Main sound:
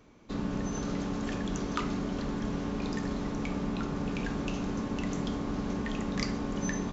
pump